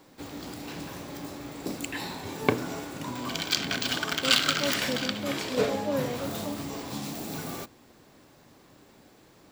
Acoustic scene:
cafe